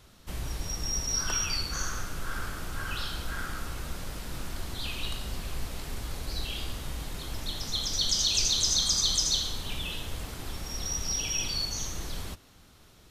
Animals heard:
American Crow, Black-throated Green Warbler, Ovenbird, Red-eyed Vireo